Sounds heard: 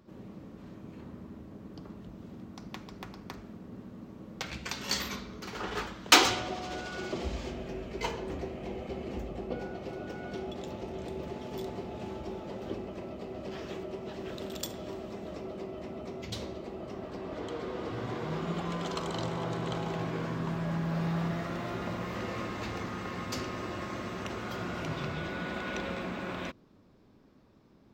coffee machine, keychain